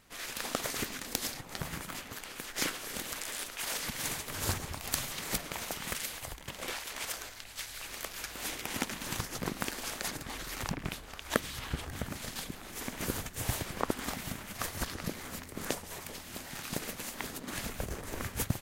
Paper Crinkle
Ambient scrunching of paper. Stereo Tascam DR-05
asmr, crinkle, crumple, crush, paper, stereo